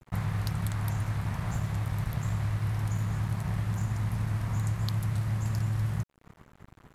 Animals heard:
Northern Cardinal